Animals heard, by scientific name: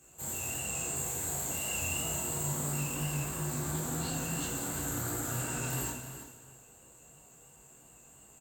Oecanthus pellucens